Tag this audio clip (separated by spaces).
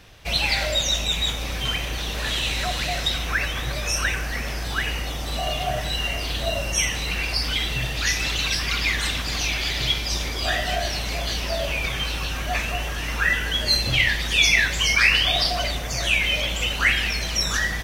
jungle mexico sounds